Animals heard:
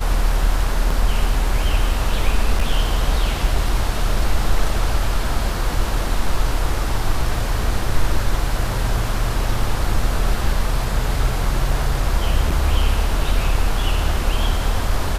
Scarlet Tanager